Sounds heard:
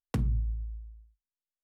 bass drum, drum, percussion, musical instrument, music